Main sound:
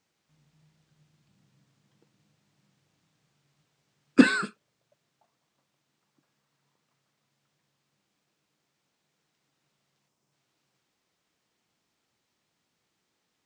throat clearing